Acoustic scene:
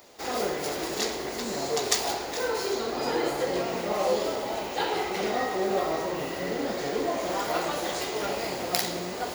crowded indoor